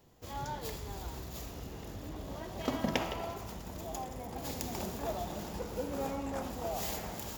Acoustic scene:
residential area